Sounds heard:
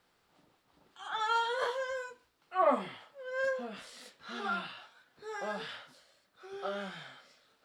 human voice